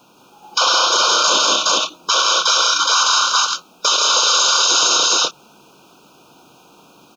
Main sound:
sniff